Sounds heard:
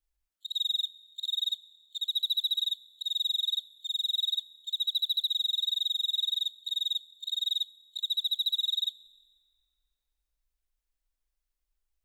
cricket, insect, wild animals, animal